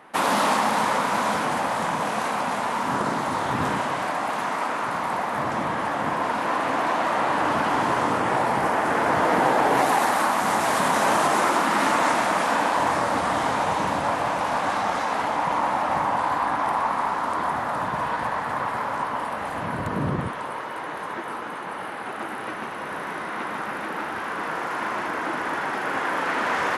Cars passing by on a road while I'm cycling. Made with CanonLegria camcorder.
CanonLegria, cars, city, noise, road, traffic, transport, tyres